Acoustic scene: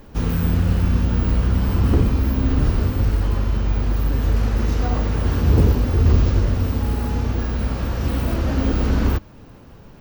bus